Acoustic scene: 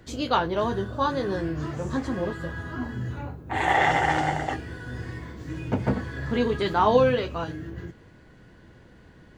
cafe